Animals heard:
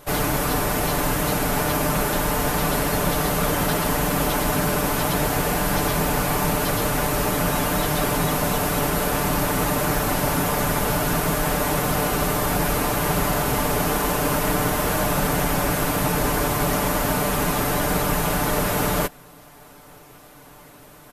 Rock Wren